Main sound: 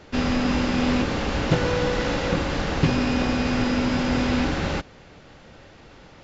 slide rail